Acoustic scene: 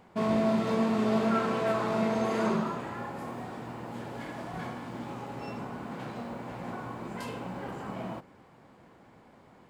cafe